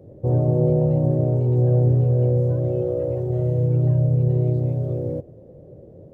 Fading piano chord without initial attack, bell like sound, rich chord
bell, piano, fading, chord, drone